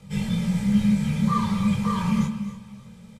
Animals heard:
American Crow, Black-and-white Warbler, Red-eyed Vireo, Scarlet Tanager, Veery